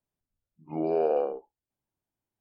Zombie Walking 2
Sound of a walking zombie
Walk, Idle